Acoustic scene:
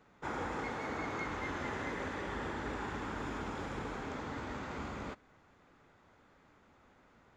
street